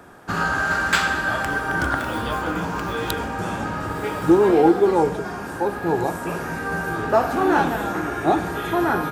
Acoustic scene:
cafe